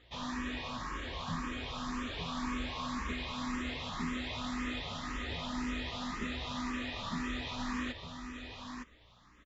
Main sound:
slide rail